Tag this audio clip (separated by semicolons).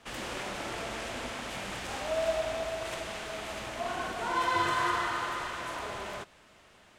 ambiance; splash; water; splashing; swim; field-recording; pool; swimming